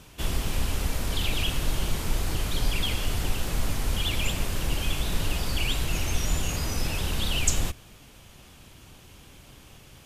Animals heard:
Brown Creeper, Red-eyed Vireo